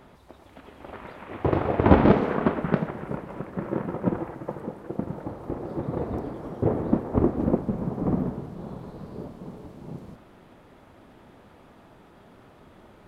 Thunder and rain, thunder far and nearer - ukkossade, ukkonen kauempana ja lahempana
field-recording, ukkonen, thunder, nature, sade, ei-prosessoitu, not-processed, editoitu, edited, rain